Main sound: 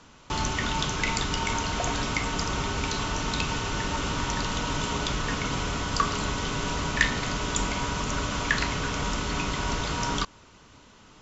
pump